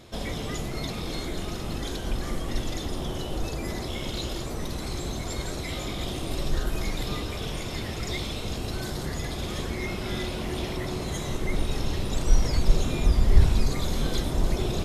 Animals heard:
Blue Jay, unidentified bird